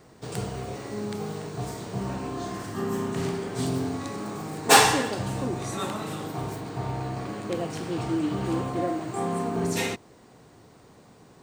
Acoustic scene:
cafe